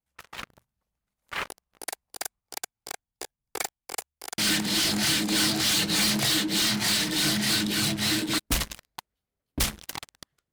Soundscape GEMSEtoy Eloise
After listening to mySounds from our partner school Eloise made a selection to create a Soundscape